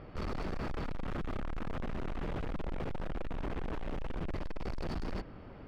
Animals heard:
American Crow, Dark-eyed Junco